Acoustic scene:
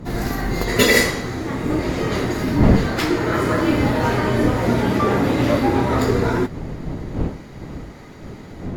cafe